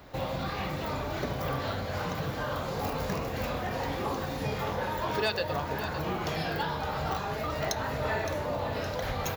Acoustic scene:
crowded indoor